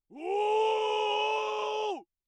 Low long scream
Screaming low and loud, showing the appearance of multiphonics in a voice when screaming. Possibly caused by noise resonance in in throat area.
Recorded with Zoom H4n
bawl, bellow, clamor, human, long, low, male, noise, resonance, roar, scream, vocal, voice